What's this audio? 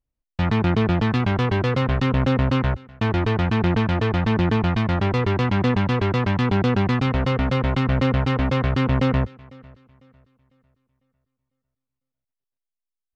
This was made by me as a level up sound effect. It can also be used for exciting moments or other important events in videos or video games. It has two tracks, one at a much faster tempo, and the second at a much slower tempo.
game, gaming, level, power, video, sifi, up, synth